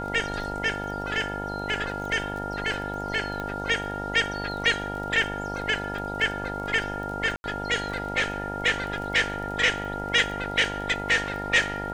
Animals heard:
Erckel's Francolin, Warbling White-eye